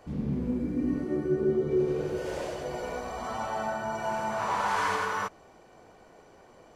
Music on the Wind
Ambient acoustic guitar loop with special effects.
Acoustic, ambience, background-sound